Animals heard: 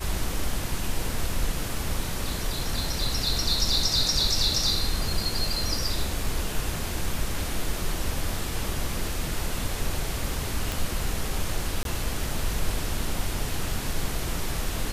Ovenbird, Yellow-rumped Warbler